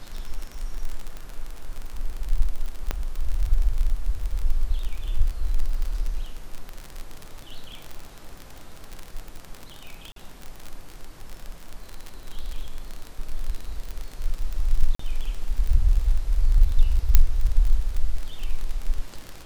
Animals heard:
Black-throated Blue Warbler, Red-eyed Vireo, Winter Wren